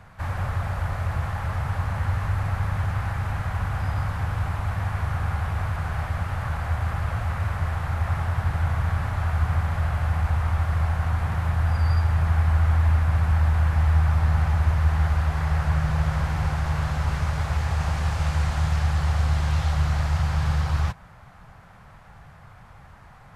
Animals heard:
unidentified bird